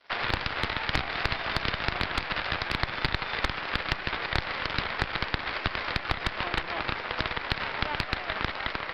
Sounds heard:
applause, human group actions